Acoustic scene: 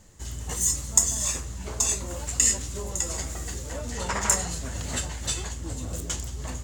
restaurant